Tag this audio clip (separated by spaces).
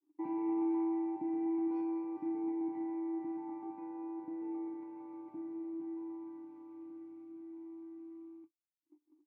guitar electric harmonics